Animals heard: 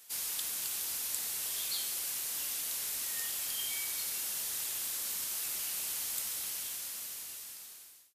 Black-throated Green Warbler, Hermit Thrush, Red-eyed Vireo